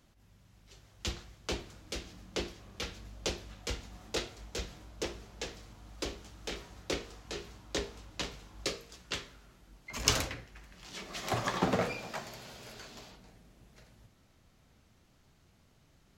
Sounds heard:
door open close, footsteps